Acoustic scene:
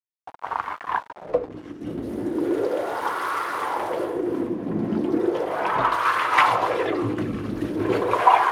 kitchen